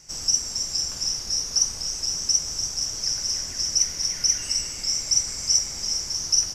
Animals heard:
Buff-breasted Wren, Cinnamon-throated Woodcreeper, unidentified bird